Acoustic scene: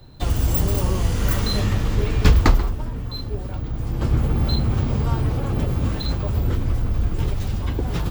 bus